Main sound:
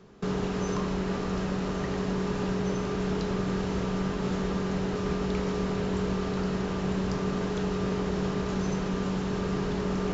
pump